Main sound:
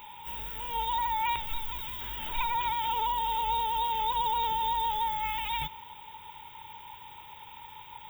mosquito